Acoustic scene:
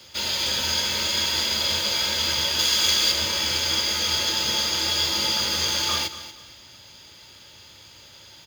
restroom